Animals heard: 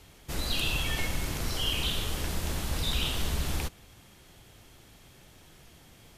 Red-eyed Vireo, Wood Thrush